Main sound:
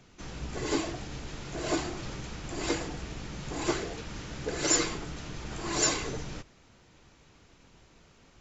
slide rail